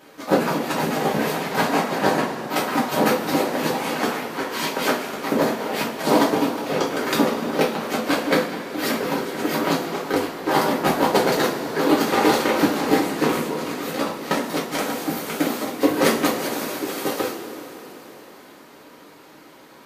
Shaking a box of things
Items include a pile of Sega Game Gear catridges, and inflatable packing material.
jumbling, jumble